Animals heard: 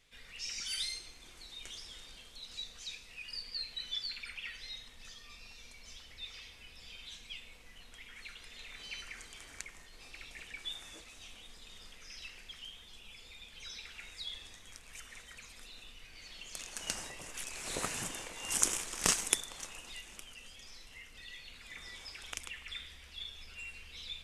Apapane, Iiwi, Omao, Warbling White-eye